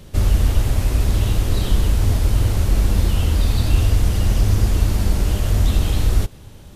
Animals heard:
Red-eyed Vireo